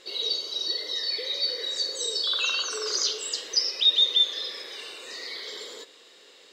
Recorded on a walk close to my home in Essex, UK (furthest distance from home was just under a kilometre). This involved walking through a housing estate then along an unmade path bordered by trees, bushes and close to a meadow.
Birds that can be heard include the following with approximate timings (this list is not exhaustive).
0.00 Blackbird
0.51 Great Tit
1.16 Blackbird Alarm Call
1.30 Blue Tit
1.36 Wren
2.12 Song Thrush
3.37 Robin
4.10 Wood Pigeon and Great Tit
4.25 Blackbird
5.17 Blue Tit
6.42 Great Spotted Woodpecker
7.26 Great Tit
7.52 Chiffchaff
8.41 Blackbird
Other birds that can be heard include pheasant, carrion crow, dunnock, Canada geese in flight and a peacock.
Recorded with parabolic mic attached to a Zoom F6 on 3rd April, 2022.